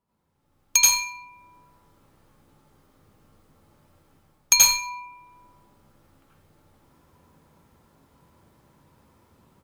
Just a glass ding. Sounds like litte bell.
Microphone AT-2020